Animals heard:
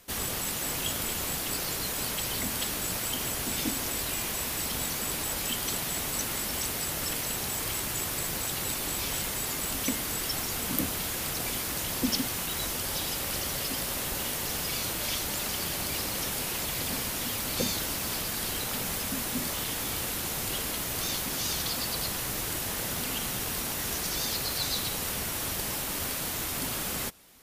Eastern Violet-backed Sunbird